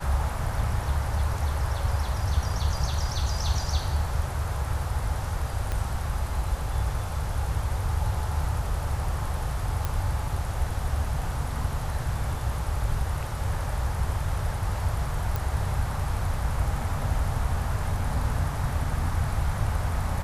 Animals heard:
Ovenbird